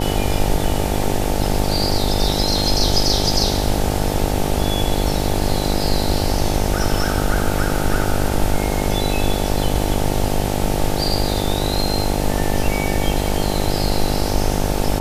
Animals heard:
American Crow, Black-throated Blue Warbler, Eastern Wood pewee, Hermit Thrush, Ovenbird